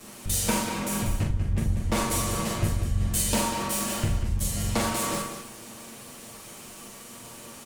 Rock beat loop 13 - loop ride pattern - Remix Lowbass 2
Massive low bass in kick, ride pattern, lots of reverb.
trippy, loop, bass, drum